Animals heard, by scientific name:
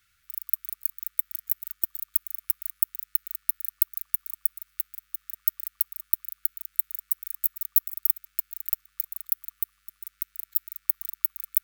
Barbitistes kaltenbachi